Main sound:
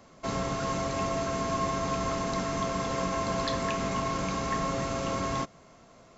pump